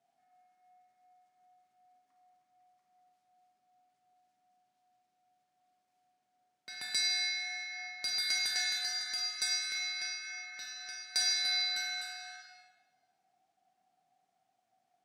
Various rings of an old small, round bell. Includes resonance, natural end. Close.